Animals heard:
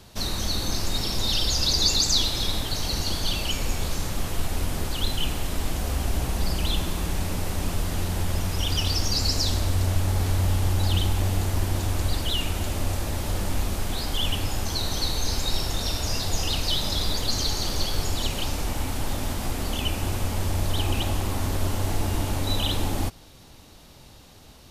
Chestnut-sided Warbler, Indigo Bunting, Red-eyed Vireo